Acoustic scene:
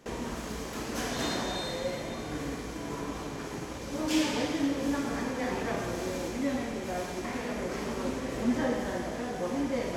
subway station